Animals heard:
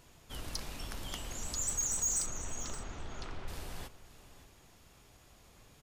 Black-and-white Warbler, Rose-breasted Grosbeak